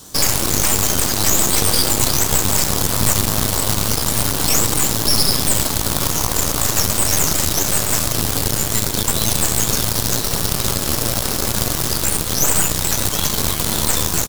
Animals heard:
Rufous-capped Warbler, Tropical Kingbird